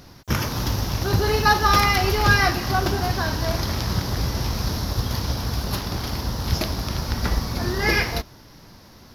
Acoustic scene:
park